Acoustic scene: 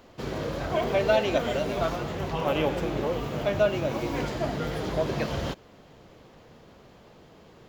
crowded indoor